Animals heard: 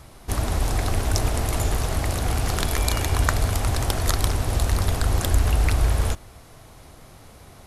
Wood Thrush